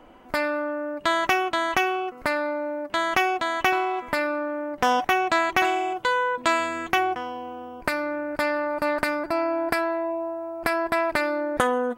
My dad playing the guitar.
A while back, Yoshitoshi was having a remix contest for Sultan featuring Zara Taylor - "No Why", and for my submission I wanted to try adding a live interpretation/cover of the guitar loop.
So I asked my dad but he got way too carried away in all kinds of directions I didn't want to take.
But this might be useful to someone.
practice, session